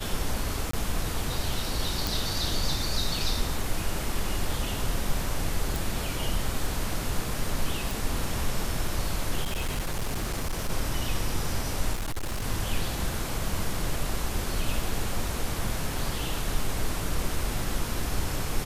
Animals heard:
Ovenbird, Red-eyed Vireo